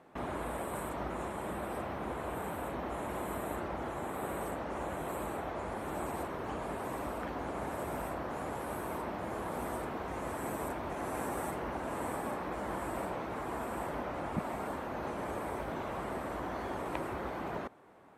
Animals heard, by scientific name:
Birrima castanea